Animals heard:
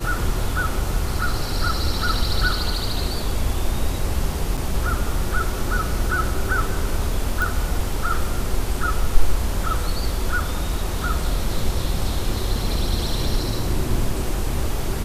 American Crow, Eastern Wood pewee, Ovenbird, Pine Warbler